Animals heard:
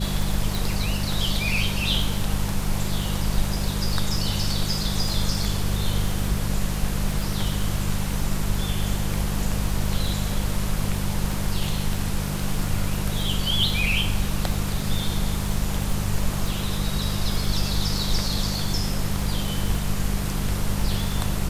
Blue-headed Vireo, Ovenbird, Scarlet Tanager